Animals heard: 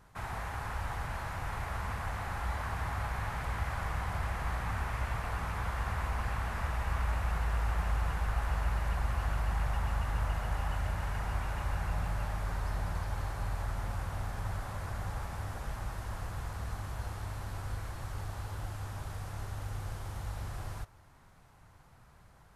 Northern Flicker